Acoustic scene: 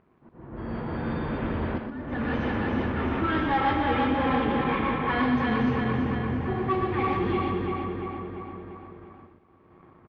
bus